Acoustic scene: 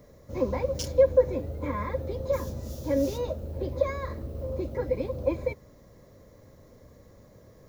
car